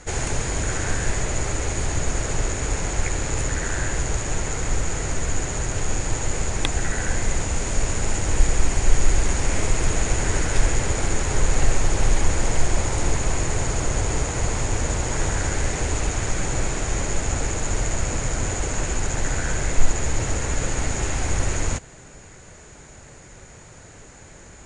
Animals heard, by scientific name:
Pithecopus azureus